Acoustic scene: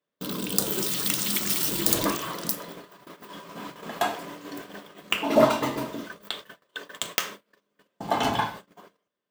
restroom